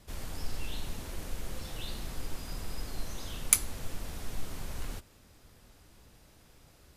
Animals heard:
Black-throated Green Warbler, Red-eyed Vireo